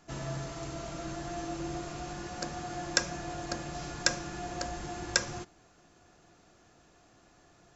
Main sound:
valve